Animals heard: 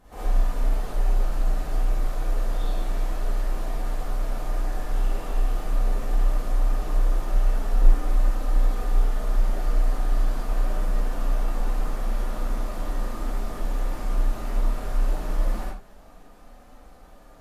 Blue-headed Vireo, Common Yellowthroat